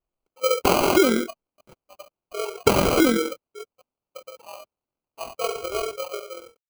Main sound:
cough